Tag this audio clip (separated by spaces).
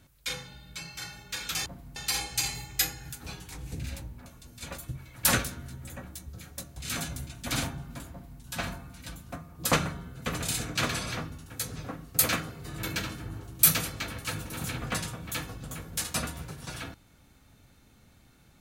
creepy horror poltergeist uncanny